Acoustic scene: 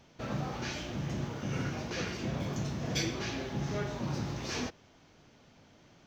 crowded indoor